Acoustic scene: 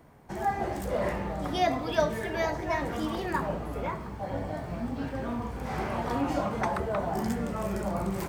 restaurant